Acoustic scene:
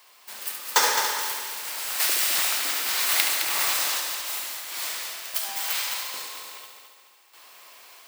elevator